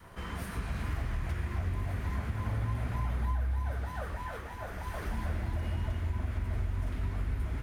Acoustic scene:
bus